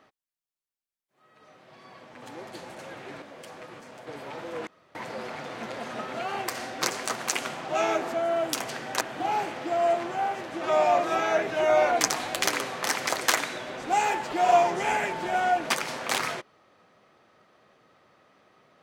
WALLA Ballpark Let's Go Rangers
This was recorded at the Rangers Ballpark in Arlington on the ZOOM H2. Crowd chanting, "Let's Go Rangers!"
crowd, sports